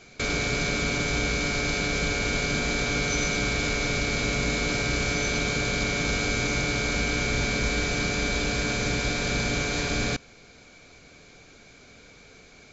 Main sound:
pump